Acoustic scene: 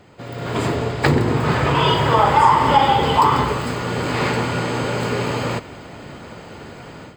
subway